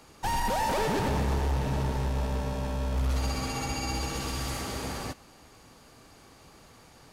Boss DR 550 - MK2 1 (Digital Noise)
Hey, I am selling the Last Boss DR 550 I ever bent, they are pains in my ass. this was a two minute sample of Noisecore. just straight up F*cking noise from an old digital drum Beast. recorded in audacity. Enjoy....
- Kat
machine, k-a-t, sample, noise, bent, school, from, old, circuit, synth, ever, drum, last, boss